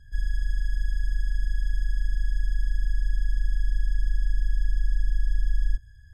Q Saw filter sweep - G#5
This is a saw wave sound from my Q Rack hardware synth with a long filter sweep imposed on it. The sound is on the key in the name of the file. It is part of the "Q multi 003: saw filter sweep" sample pack.